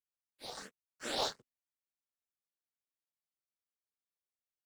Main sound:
sniff